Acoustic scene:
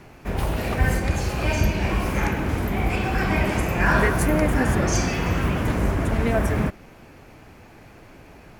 subway station